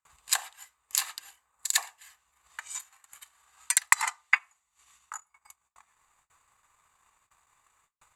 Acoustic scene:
kitchen